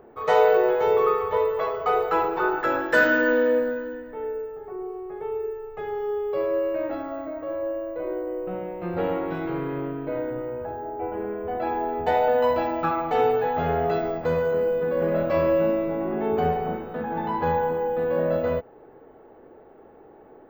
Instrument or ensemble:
solo piano